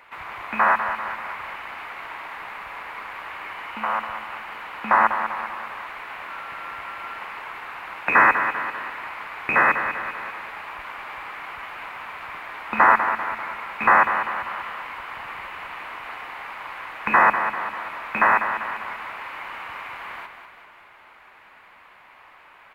Various recordings of different data transmissions over shortwave or HF radio frequencies.
drone, radio, shortwave